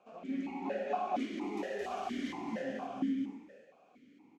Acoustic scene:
crowded indoor